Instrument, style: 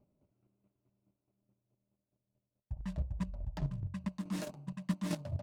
drum kit, pop